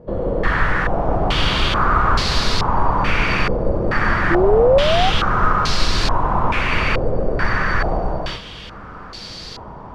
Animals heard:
Black-throated Green Warbler, Blackburnian Warbler, Dark-eyed Junco